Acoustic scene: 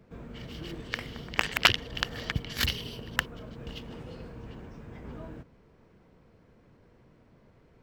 crowded indoor